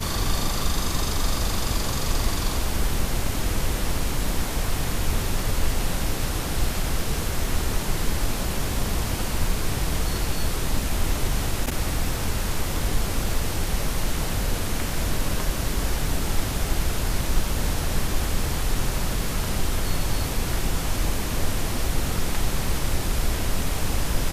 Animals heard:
Black-throated Green Warbler, Red Squirrel